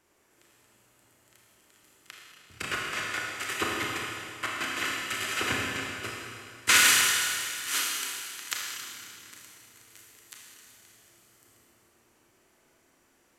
Vinyl static
static and pooping from a vinyl before any music begins and if the needle isn't correctly placed onto the vinyl.